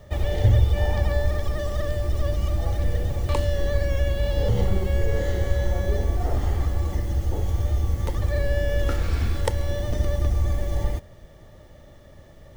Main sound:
mosquito